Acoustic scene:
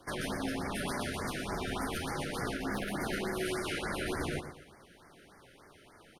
crowded indoor